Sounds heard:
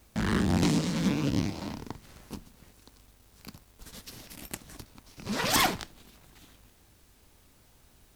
zipper (clothing), domestic sounds and home sounds